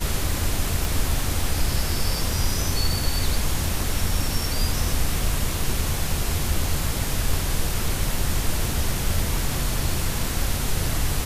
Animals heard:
Black-throated Green Warbler